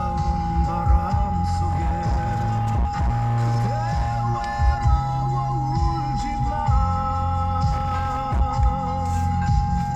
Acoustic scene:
car